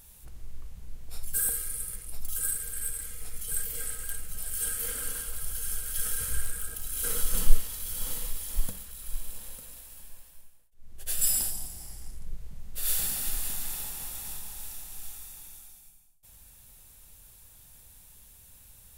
Miked at 3-4" distance.
Salt poured into metal and glass receptacles.
pour, salt, sand, shake, shaker